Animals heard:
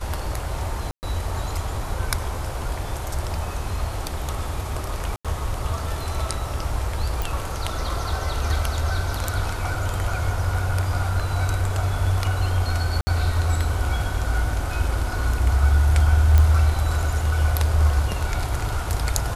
Black-capped Chickadee, Canada Goose, Swamp Sparrow